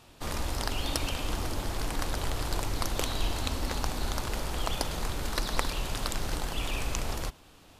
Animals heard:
Red-eyed Vireo